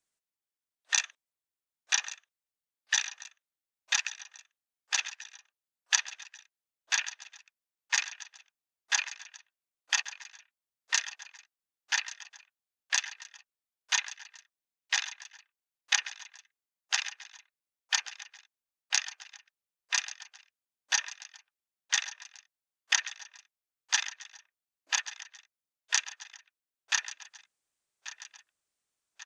A plain plastic alarm clock clicking